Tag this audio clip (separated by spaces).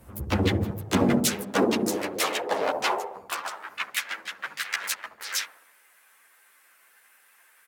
DIY Modular Synthesizer